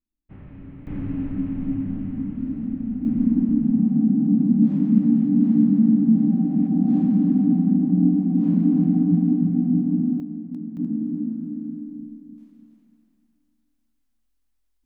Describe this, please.
Unearthly drone with some kinda "banging" sound in the backround.
That banging actually wasn't intentional at all, it seemed to just be a part of the original generated tones i used as the base sound for this or something.
creepy, drone, scary, unearthly